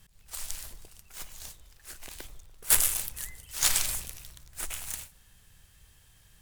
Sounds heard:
walk and footsteps, bird, wild animals, animal